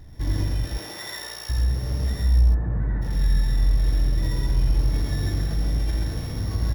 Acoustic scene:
bus